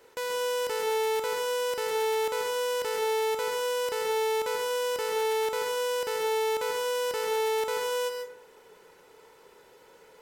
paget ludovic 2014 2015 pompiers fondu
It is a sound of 8.5 seconds containing 2 same tracks with differents effects.
The track :
Represents the firemen ring with two notes : la(440 Hz) si(493.9 Hz) ; each during 0.5s. I dupplicated them 7 times.
I dupplicated the track in order to make modifications :
First track : Sound at the left with a fade in along the sound.
Second track : Sound at the right with a fade out along the sound.
This sound is like a A fire truck that goes from left to right.